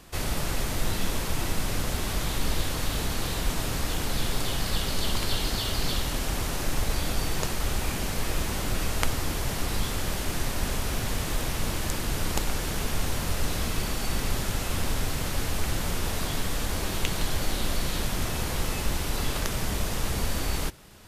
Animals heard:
Black-throated Green Warbler, Ovenbird, Yellow-bellied Flycatcher